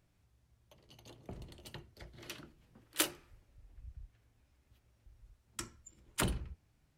Opening and closing door
sopening and closing a door